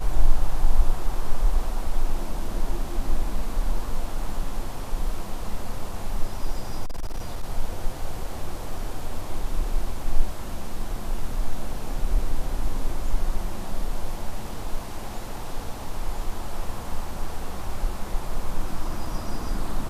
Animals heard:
Yellow-rumped Warbler